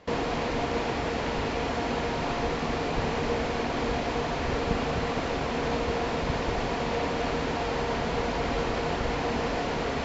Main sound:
fan